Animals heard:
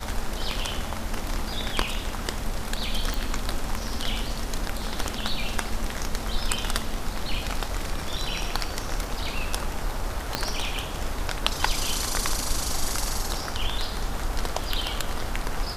Black-throated Green Warbler, Red Squirrel, Red-eyed Vireo